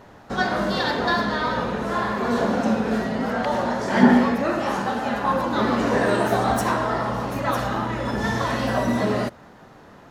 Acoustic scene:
crowded indoor